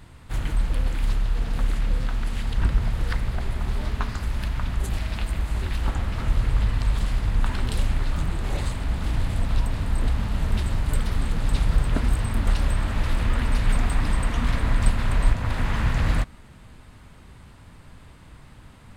town square in varde 01
Recorded in the middle of the town square in Varde, Denmark. I sat down on a bench, waiting for the bells to announce the twelve o clock ring. Lots of people, cars and chatter.
Recorded with a Sony HI-MD walkman MZ-NH1 minidisc recorder and a pair of binaural microphones. Edited in Audacity 1.3.9.
background-ambience, bells, cars, ding, footsteps, people, talk